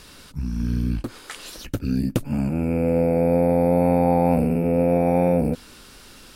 A low bass beat I made Beat-boxing
Bass, Beat-box, Dark, drum, vocal